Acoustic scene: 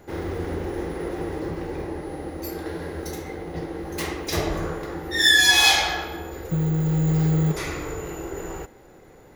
elevator